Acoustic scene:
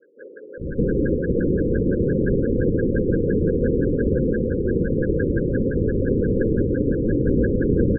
subway station